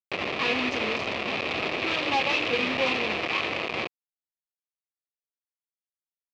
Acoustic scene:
bus